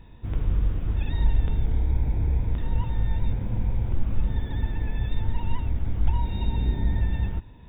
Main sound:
mosquito